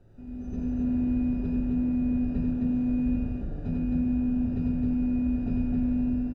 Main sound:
slide rail